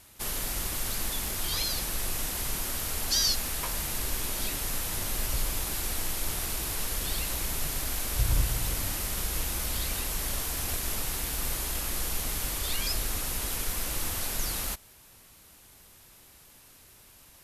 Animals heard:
Hawaii Amakihi, House Finch